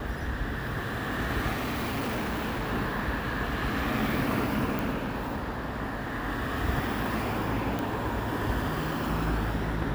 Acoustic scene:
street